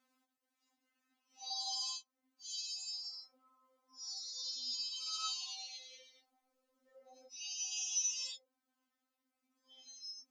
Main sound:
sniff